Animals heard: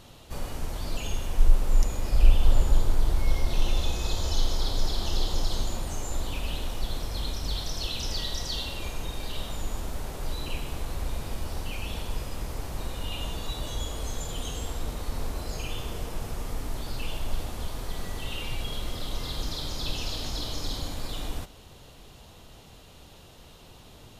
Black-capped Chickadee, Blackburnian Warbler, Hermit Thrush, Northern Parula, Ovenbird, Red-eyed Vireo, Winter Wren